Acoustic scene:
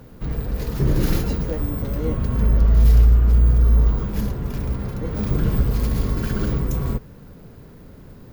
bus